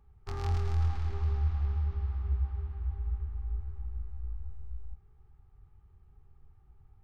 Obscure SFX - Hit #1
Hit, Sine, Poatao, SFX, Bass, 1, Obscure